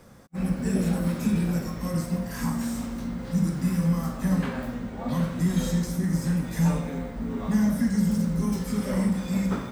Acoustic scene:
restaurant